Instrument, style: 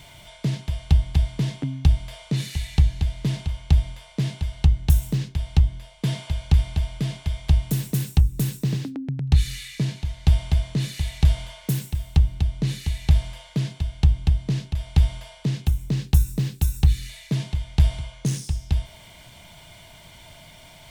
drum kit, rock